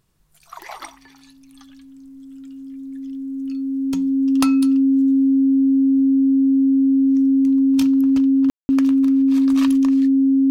Drinking soda
This is a sound recorded by a studio-mic. I made it by using a bottle and a glass.
drink, drinking